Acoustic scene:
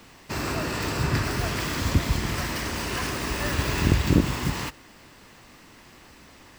street